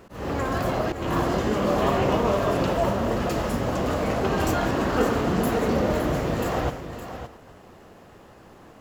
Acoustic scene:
crowded indoor